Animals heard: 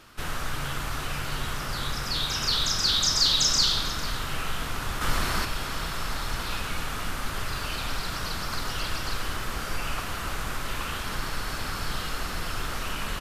Ovenbird, Pine Warbler, Red-eyed Vireo